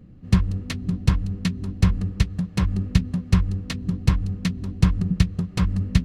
Loop with background synthetical voice and simple rhythm
loop, percussive